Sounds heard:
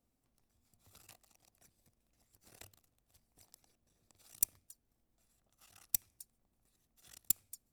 scissors, domestic sounds and home sounds